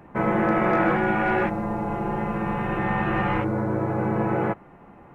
the famous bells of big-ben layered over and reversed.
once again made by me.
big-ben, chimes, clock, distorted, layer